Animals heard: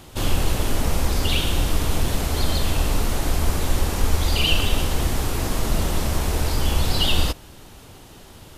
Eastern Wood pewee, Red-eyed Vireo